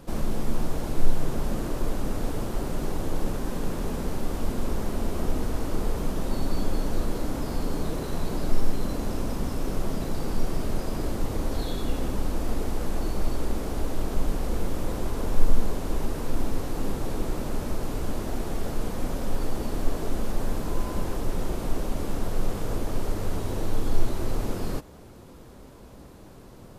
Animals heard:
Black-throated Green Warbler, Blue-headed Vireo, Winter Wren